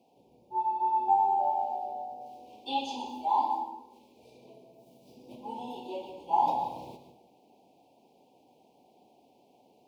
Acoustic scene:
elevator